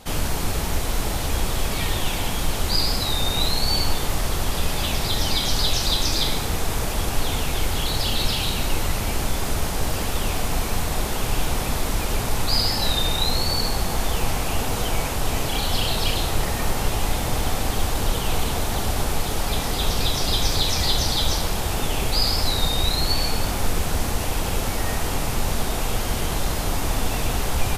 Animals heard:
Eastern Wood pewee, Mourning Warbler, Ovenbird